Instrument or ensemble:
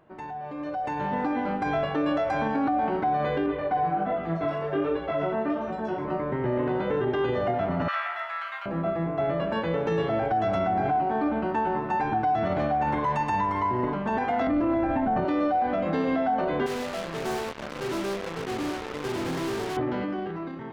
solo piano